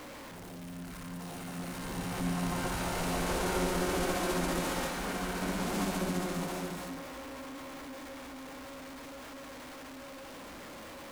Sci-Fi - Effects - Ambience, interference 03
cinematic, whoosh, charging, sfx, buzzing, power, ui, circuits, field-recording, fuse, interface, space, Sound-design, soundscape, spaceship, neon, drone, noise, interference, engine, sci-fi, hum, scifi, Sound-Effect, swoosh, ambience, futuristic, electricity, buzz, transition